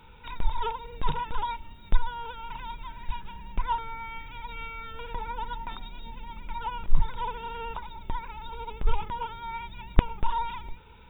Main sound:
mosquito